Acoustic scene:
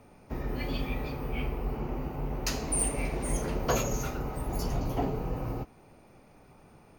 elevator